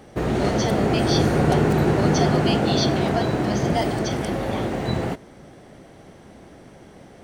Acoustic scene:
street